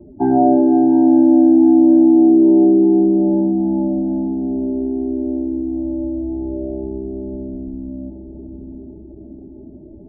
My childhood piano, an old German upright. Recorded using a Studio Projects B3 condenser mic through a Presonus TubePre into an Akai MPC1000. Mic'd from the top with the lid up, closer to the bass end. The piano is old and slightly out of tune, with a crack in the soundboard. The only processing was with AnalogX AutoTune to tune the samples, which did a very good job. Sampled 3 notes per octave so each sample only needs to be tuned + or - a semitone to span the whole range.
It is a dark and moody sounding, a lot of character but in now way "pristine".